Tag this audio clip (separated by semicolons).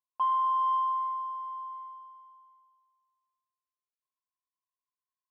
110; acid; blip; bounce; bpm; club; dance; dark; effect; electro; electronic; glitch; glitch-hop; hardcore; house; lead; noise; porn-core; processed; random; rave; resonance; sci-fi; sound; synth; synthesizer; techno; trance